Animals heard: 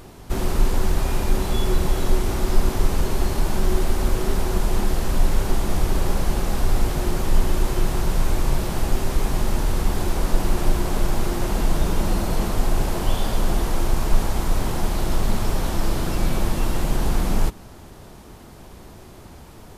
Blue-headed Vireo, Hermit Thrush, Ovenbird